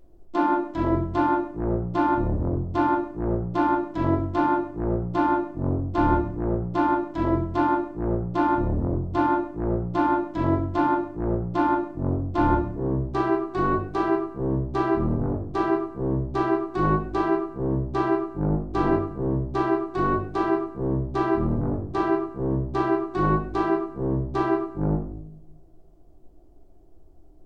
Short music for a funny or stupid scene. This sound is Loopable! Great for fail video or dumb stuff.